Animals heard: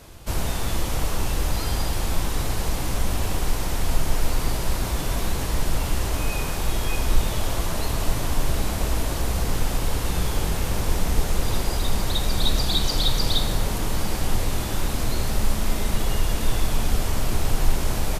Blue Jay, Eastern Wood pewee, Hermit Thrush, Ovenbird